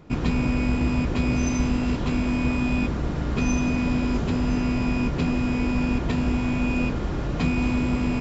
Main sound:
slide rail